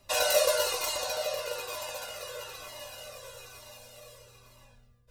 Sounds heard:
hi-hat, cymbal, percussion, musical instrument, music